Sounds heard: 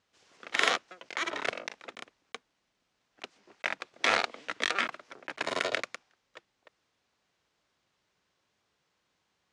squeak